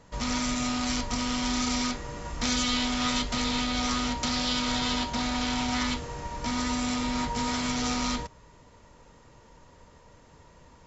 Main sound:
slide rail